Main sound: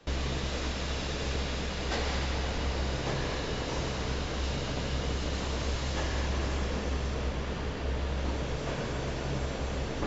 fan